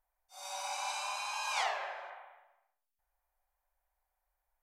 cymb shwish 14
cymbal hit processed with doppler plugin
cymbal, doppler, processed